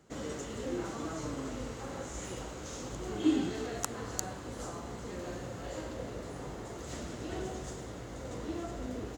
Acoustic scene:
subway station